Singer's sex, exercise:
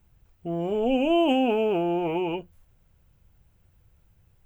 male, arpeggios